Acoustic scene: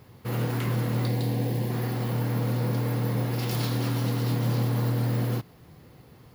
restroom